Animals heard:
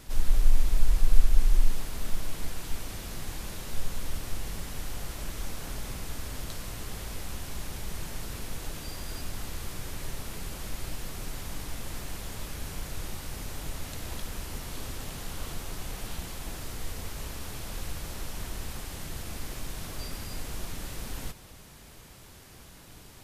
Black-throated Green Warbler